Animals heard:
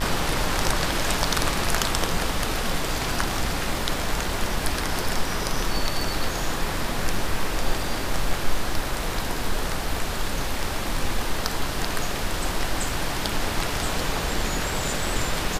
Black-throated Green Warbler, Blackburnian Warbler, Red Squirrel